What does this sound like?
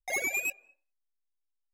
I made this for a secret agent type game in Sound Design class
warning, emergency, sirens, klaxon, horn, alarm, siren, alert